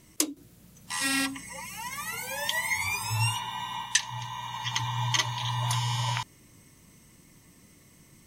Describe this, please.
Sound of a mechanical hard drive being spun up after pressing a power button. Recorded with a Shure SM58 and post processed with Audacity.
computer, drive, electronic, hard, hdd, machine, mechanical, motor